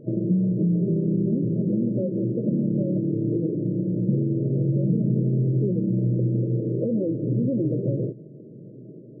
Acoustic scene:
crowded indoor